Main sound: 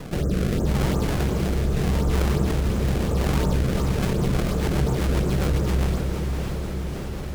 fan